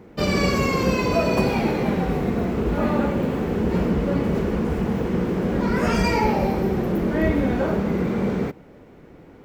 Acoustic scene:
subway station